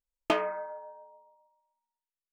TT12x8-VHP-HdE-v03
A 1-shot sample taken of a 12-inch diameter, 8-inch deep tom-tom, recorded with an Equitek E100 close-mic and two
Peavey electret condenser microphones in an XY pair.
Notes for samples in this pack:
Tuning:
LP = Low Pitch
MP = Medium Pitch
HP = High Pitch
VHP = Very High Pitch
Playing style:
Hd = Head Strike
HdC = Head-Center Strike
HdE = Head-Edge Strike
RS = Rimshot (Simultaneous Head and Rim) Strike
Rm = Rim Strike
velocity, drum, 1-shot, multisample, tom